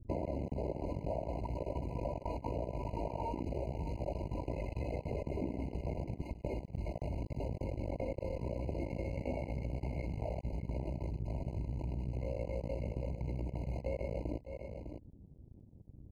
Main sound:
mosquito